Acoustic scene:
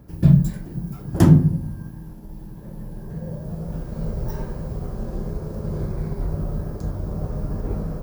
elevator